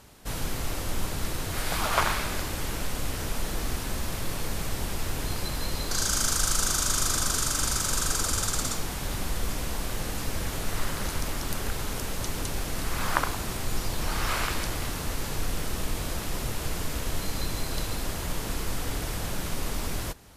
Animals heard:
Red Squirrel, Yellow-rumped Warbler